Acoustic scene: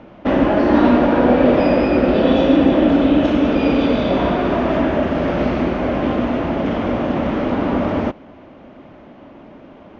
subway station